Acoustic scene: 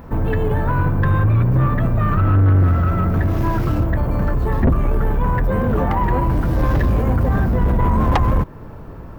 car